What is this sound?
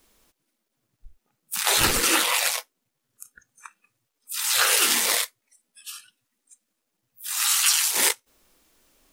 Tearing paper/clothes Sound
destroy, tearing, tearing-apart